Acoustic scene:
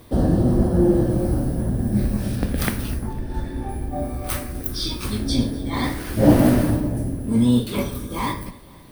elevator